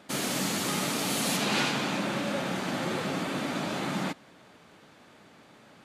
it was recorded as exterior voice in a industrial complex.
industry, work, machinery, worker, machines, industrial